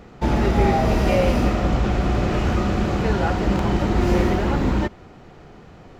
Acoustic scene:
subway